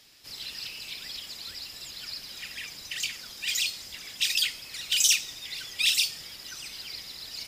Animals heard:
Red-faced Crombec, White-browed Sparrow-Weaver